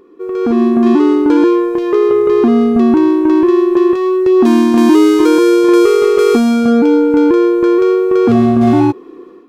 minibrute test 1
Loop created with an Arturia Minibrute July 8, 2019, using Audacity. Sub Osc. Key of B flat.